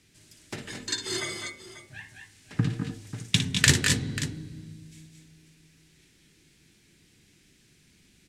20x12x29 - Microwave Perc 01
The sound of opening microwave door, putting a cup into the microwave, turning it on, beeping when finished, opening door, then removing cup and then closing door